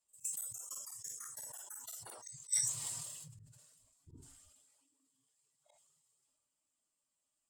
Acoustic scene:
kitchen